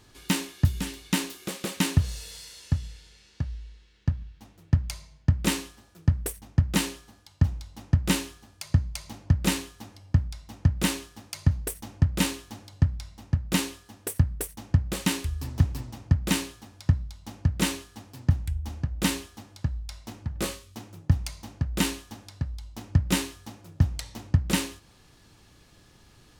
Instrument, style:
drum kit, rock